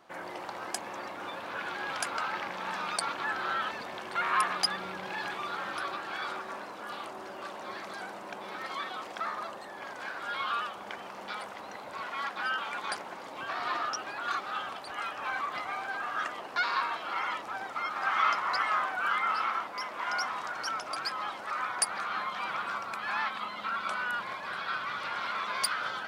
September Hanningfield Soundscape
Recorded at Hanningfield Reservoir, Essex, UK on the morning of 7/09/2019. Birds that can be heard include coot, black-headed gulls, greylag geese, Canada geese, mallard and mute swans (flapping their wings). There was an occasional breeze.
Recorded with a Sennheiser ME66/K6 attached to a Zoom H5. Edited to reduce the worst of the noises of human origin, including the use of a high pass filter. There are still some noises in the background on occasion.